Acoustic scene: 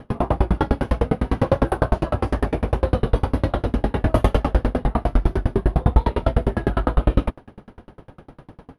cafe